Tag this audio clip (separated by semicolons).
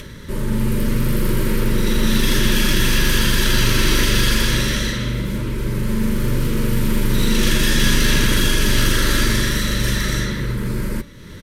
industrial; sound-effect